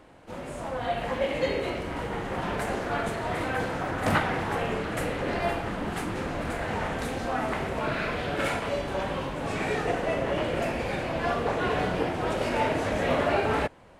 The sounds in the passageways of an underground train station; passenger voices, rumble of distant trains, footsteps, an announcement. Recorded in London Underground at Kings Cross station.